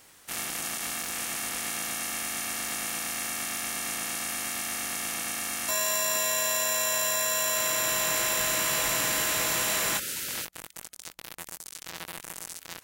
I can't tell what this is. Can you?
pulsar synthesis 06
Sample generated with pulsar synthesis. A harsh high-pitched tonal drone which rythmically dissolves into a thinner modulated drone.
drone, noise, pulsar-synthesis